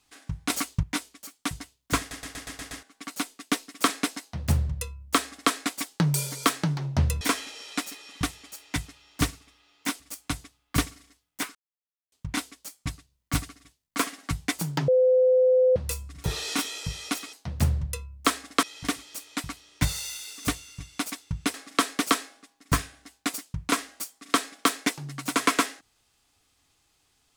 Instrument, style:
drum kit, neworleans